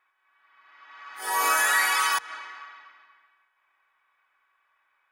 Heal Short
holy, healer, spell, priest, heal, skill